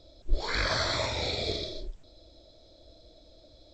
dragon roar distressed 8
Dragon sound created for a production of Shrek. Recorded and distorted the voice of the actress playing the dragon using Audacity.
creature, distressed, monster, roar, vocalization